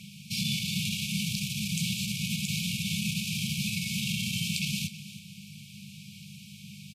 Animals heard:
Hermit Thrush